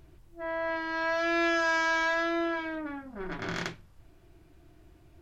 Door creaking.
Mic: Pro Audio VT-7
ADC: M-Audio Fast Track Ultra 8R
See more in the package doorCreaking
noise, creaking, door-creaking, door